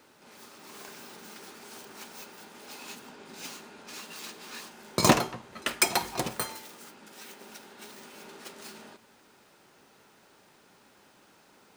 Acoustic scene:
kitchen